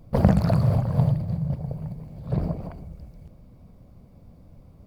Snippet of underwater sequence recorded with laptop and USB microphone in the Atlantic Ocean with a balloon over the microphone.